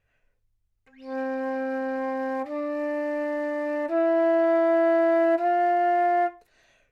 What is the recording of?
Flute - C major
Part of the Good-sounds dataset of monophonic instrumental sounds.
instrument::flute
note::C
good-sounds-id::6918
mode::major
Cmajor, flute, good-sounds, neumann-U87, scale